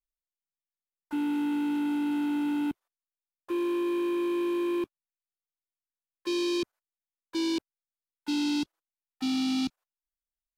Subosc+Saro 023
Another set of monotron dirty beeps. Processed by a virtual signal chain. The sound is not completly stable and there is some texture to each beep.
The headphones output from the monotron was fed into the mic input on my laptop soundcard. The sound was frequency split with the lower frequencies triggering a Tracker (free VST effect from mda @ smartelectronix, tuned as a suboscillator).
I think for this one also the higher frequencies were fed to Saro (a free VST amp sim by antti @ smartelectronix).
antti, beep, bleep, distortion, electronic, korg, mda, monotron-duo, overdrive, saro, smartelectronix, tracker